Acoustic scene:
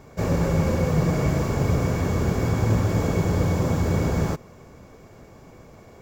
subway